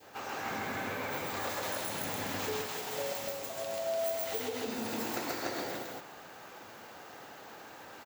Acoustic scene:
elevator